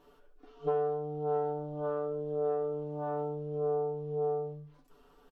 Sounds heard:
wind instrument and woodwind instrument, musical instrument, music